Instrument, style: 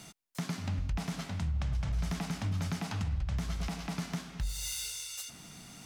drum kit, soul